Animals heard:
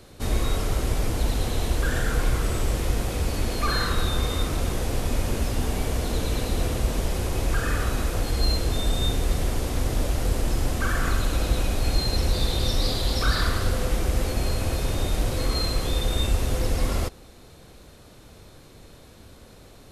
Black-capped Chickadee, Common Yellowthroat, Red-bellied Woodpecker